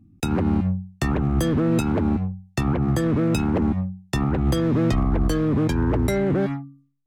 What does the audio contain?
Wicked Guitar
A Good Bass Guitar Sound,With an Abstract sound.